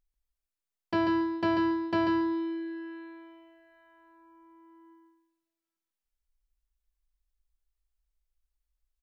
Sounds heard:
piano, keyboard (musical), musical instrument, music